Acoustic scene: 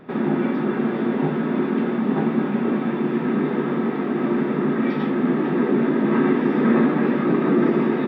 subway